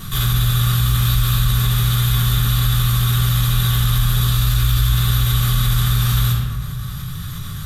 hard disk drive (Seagate, 1999)
Sounds of an old hard disk drive from 1999 (Seagate, Model ST314220A, 14,2 GB). You hear starting of the spinning noise and the heads rumbling when data is read and written. I started a short defragmenting to make the disk noisy.
Recorded with a Roland R-05
computer, defragmenting, disk, drive, hard, hdd, machine, motor, noise, rattle